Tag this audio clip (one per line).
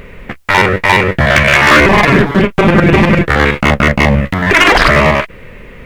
electronic
glitch
loop
melody
robot